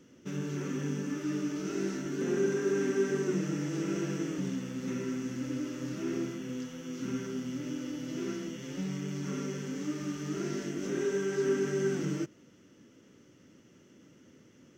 9TTER Vocals2
A collection of samples/loops intended for personal and commercial music production. All compositions where written and performed by Chris S. Bacon on Home Sick Recordings. Take things, shake things, make things.
rock, vocal-loops, piano, percussion, looping, sounds, Folk, loops, acoustic-guitar, original-music, voice, Indie-folk, melody, drums, drum-beat, synth, samples, guitar, beat, bass, harmony, loop, whistle, free, acapella, indie